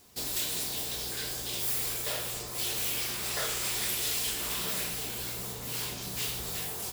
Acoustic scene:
restroom